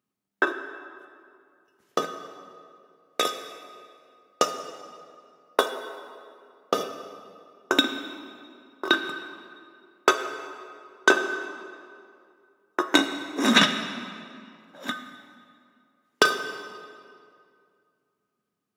ceramic clay pot lid hits
ceramic, lid, pot, hits, clay